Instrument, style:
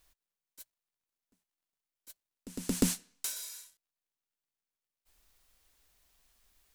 drum kit, country